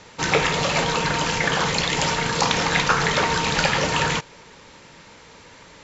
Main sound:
pump